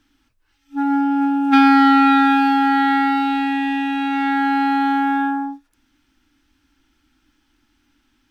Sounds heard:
wind instrument and woodwind instrument, musical instrument, music